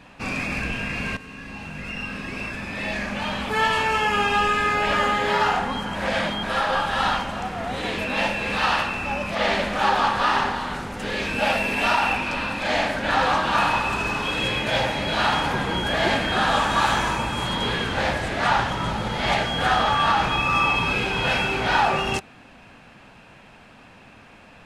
people shouting slogans (in Spanish), whistling and making all types of noises during a demonstration at Paseo del Prado (Madrid) against cuts in the research budget by the Spanish Government. Slogans in Spanish: "Investigar es trabajar" (Research is a hard work), "Si somos el futuro por qué nos dan por culo" (If we are the future why are you fucking us?), "Cristina Garmendia, que haces con la ciencia" (Cristina Garmendia, what are you doing to science?). Olympus LS10 internal mics
ambiance, city-noise, demonstration, field-recording, madrid, shouting, slogans, spanish